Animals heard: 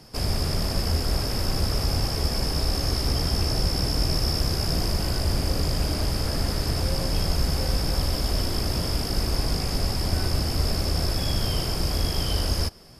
Blue Jay